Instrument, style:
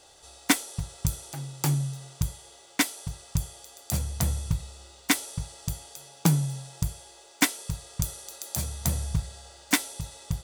drum kit, soul